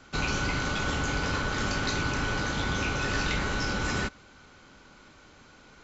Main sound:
pump